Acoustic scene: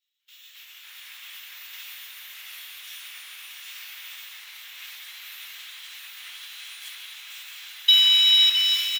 elevator